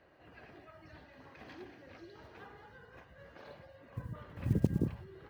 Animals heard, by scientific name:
Tettigettalna mariae